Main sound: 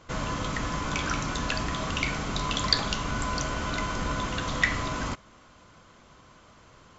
pump